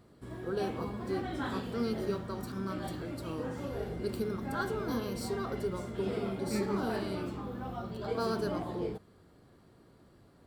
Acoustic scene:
cafe